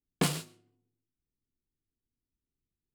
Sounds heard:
snare drum, drum, percussion, musical instrument, music